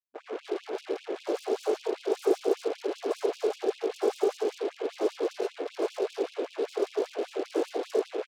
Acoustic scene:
subway